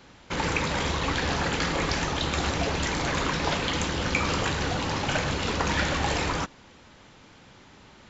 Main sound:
pump